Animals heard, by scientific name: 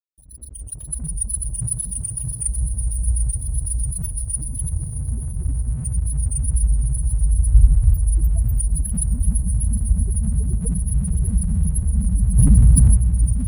Tettigonia viridissima